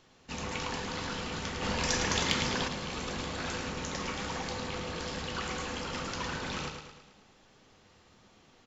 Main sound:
pump